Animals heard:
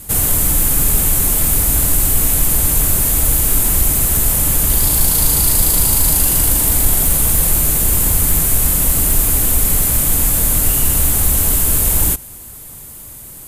Red Squirrel